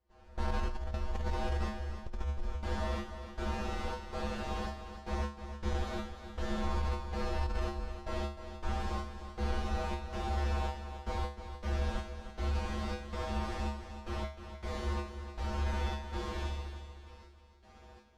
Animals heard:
Red-breasted Nuthatch